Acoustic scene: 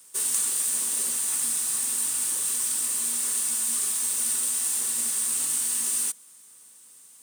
restroom